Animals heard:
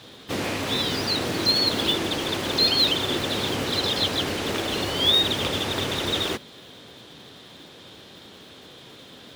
Hawaii Amakihi, Warbling White-eye